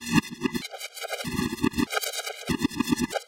Sounds For Earthquakes - Pans Metal
I'm shaking some metal cooking pans. Recorded with Edirol R-1 & Sennheiser ME66.
suspense, metallic, shake, moving, stutter, movement, quake, waggle, shaked, kitchen, falling, motion, earthquake, rattle, shaking, collapsing, rumble, shudder, metal, noise, rumbling, stirred, iron, rattling, pan, collapse, pans, earth